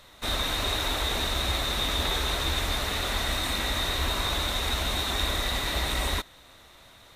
Costa Rica cloud forest at night
Night sounds recorded in the cloud forest in Monteverde Costa Rica. December 2015. Recorded on an iPhone.